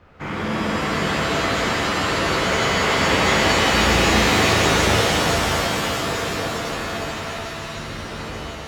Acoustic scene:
street